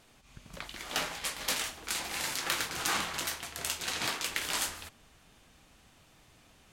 Stereo recording of a cat's food bag being open and then serving